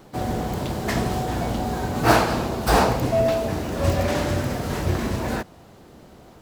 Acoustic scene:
restaurant